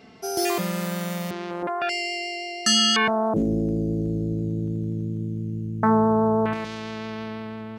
Recordings of a Yamaha PSS-370 keyboard with built-in FM-synthesizer